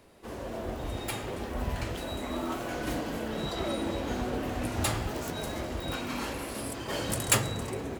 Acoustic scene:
subway station